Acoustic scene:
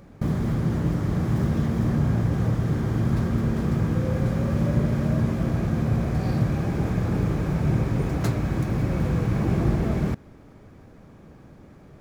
subway